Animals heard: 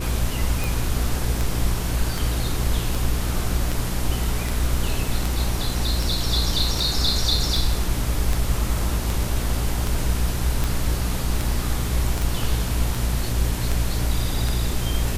American Robin, Blue-headed Vireo, Ovenbird, Song Sparrow